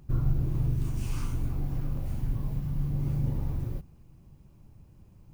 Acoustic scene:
elevator